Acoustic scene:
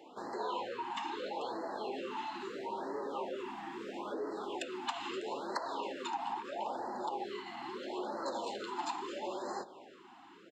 cafe